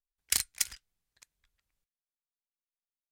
Pistol Cock
cocking a pistol after reloading
Recordist Peter Brucker / recorded 4/21/2019 / shotgun microphone / created by twisting foley door knob back and forth
cock, reload